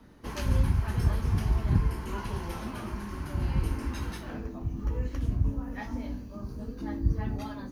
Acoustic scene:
cafe